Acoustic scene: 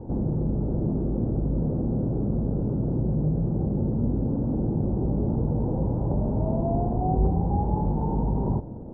subway